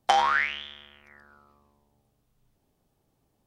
jaw harp13
Jaw harp sound
Recorded using an SM58, Tascam US-1641 and Logic Pro